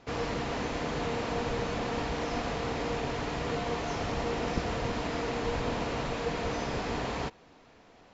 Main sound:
fan